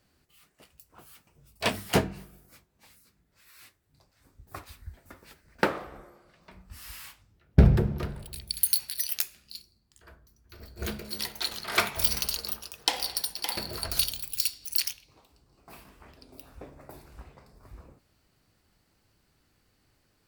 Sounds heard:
door open close, footsteps, keychain